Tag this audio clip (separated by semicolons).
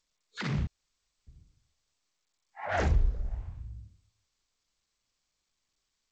Buff; Game; level; lvl; Positive; Power; up; Video